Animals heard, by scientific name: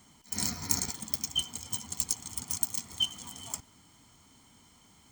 Platypedia putnami